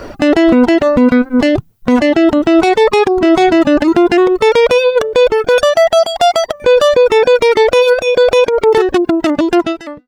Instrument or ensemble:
acoustic guitar